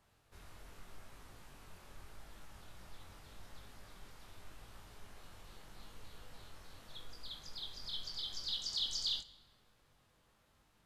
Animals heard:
Ovenbird